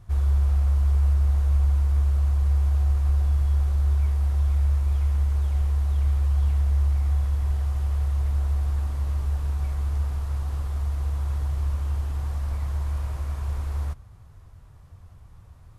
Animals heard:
Northern Cardinal